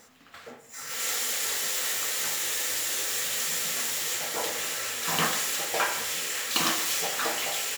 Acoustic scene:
restroom